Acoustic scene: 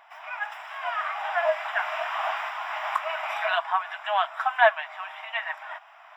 park